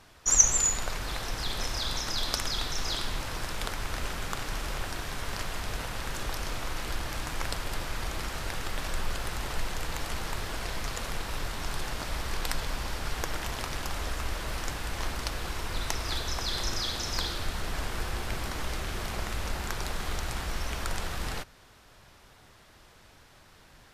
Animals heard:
Ovenbird, Winter Wren